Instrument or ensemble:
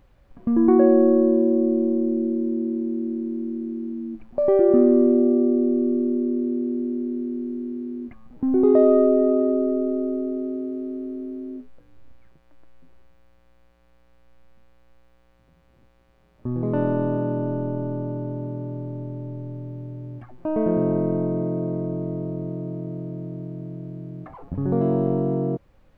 electric guitar